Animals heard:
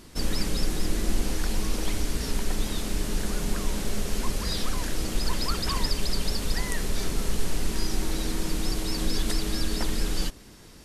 Chinese Hwamei, Hawaii Amakihi